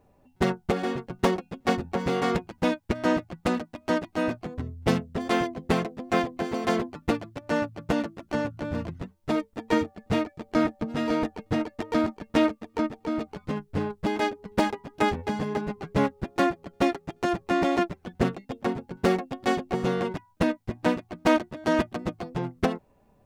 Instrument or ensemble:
acoustic guitar